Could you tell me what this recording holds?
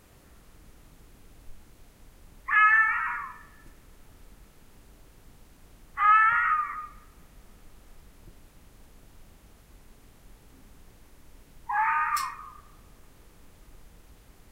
Cri strident et rauque d'un renard, au milieu d'une nuit fraîche de janvier. Saison des amours.
Les commentaires sont aussi les bienvenus :-)
The shrill, hoarse cry of a fox, in the middle of a chilly January night. Love season.
Want to support this sound project?
Many many thanks
animal, cry, field-recording, foret, fox, french, nuit, plainte, renard